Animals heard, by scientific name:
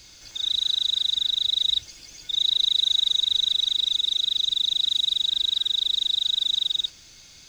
Teleogryllus mitratus